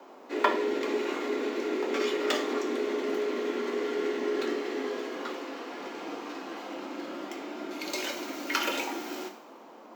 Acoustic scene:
kitchen